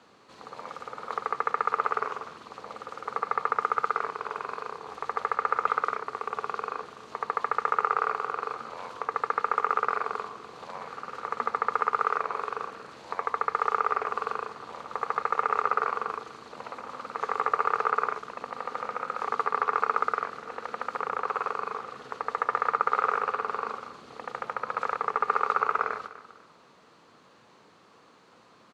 Night Time outside the students Residence at a Lake